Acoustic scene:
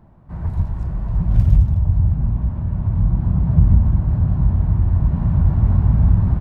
car